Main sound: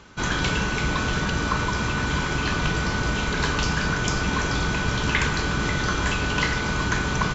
pump